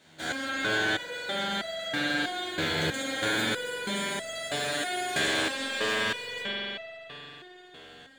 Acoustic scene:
residential area